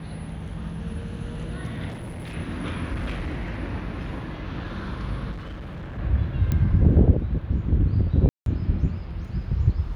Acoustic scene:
residential area